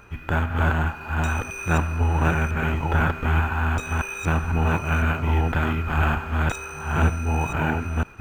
bell-short
Me chanting Namo Amitabha with bell between chants.